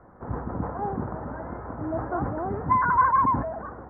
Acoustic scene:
street